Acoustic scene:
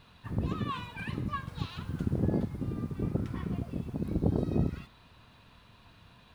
park